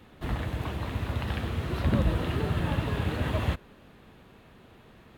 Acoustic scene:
residential area